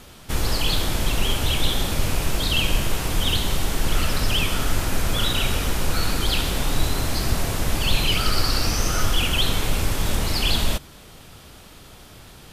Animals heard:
American Crow, Black-throated Blue Warbler, Eastern Wood pewee, Red-eyed Vireo